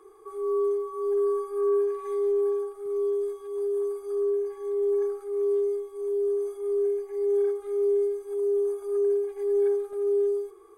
Pentatonic Bowl #3 Sample 2
Pack Contains:
Two 'drones' on a 11 inch diameter etched G2 pitch Himalayan bowl; a shorter drone on the bass and a longer drone with both bass and first overtone. Droning done by myself in my home.
Also contains pitch samples of a 5 bowl pentatonic scale singing bowl set of old 'cup' thado bowls, assembled by myself. Each sample contains both a struck note and a droned note. Some bowls have more than one sample for no particular reason. All performed by myself.